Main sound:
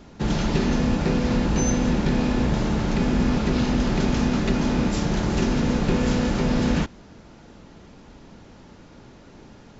slide rail